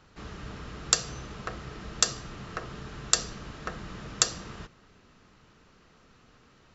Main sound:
valve